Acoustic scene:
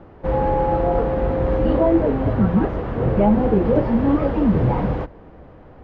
bus